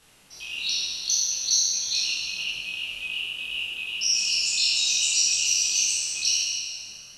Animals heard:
Red-fronted Prinia